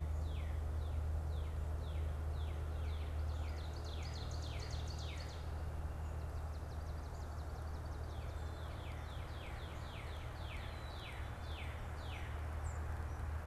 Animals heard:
Northern Cardinal, Ovenbird, Song Sparrow